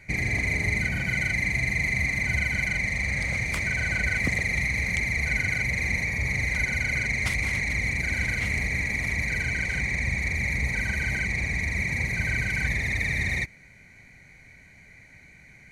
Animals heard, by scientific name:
Oecanthus fultoni